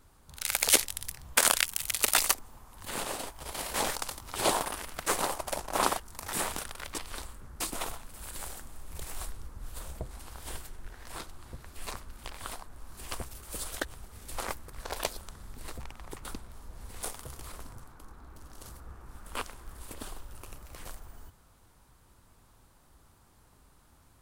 Snow steps Tallinn 21.01 near sea
Recorded Tascam DR44WL at winter morning near baltic sea
walk, footstep, walking, Winter, foot, step, shoe